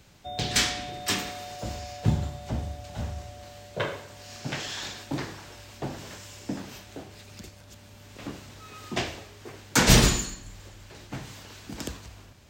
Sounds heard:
bell ringing, door open close, footsteps